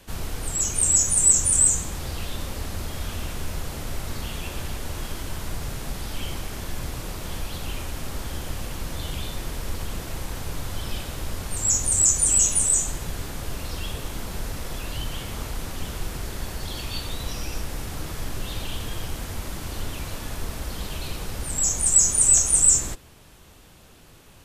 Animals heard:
Black-throated Green Warbler, Blackburnian Warbler, Red-eyed Vireo